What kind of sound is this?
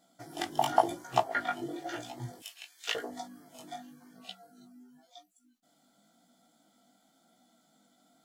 Brewing coffee at home. Recorded with a Zoom H5.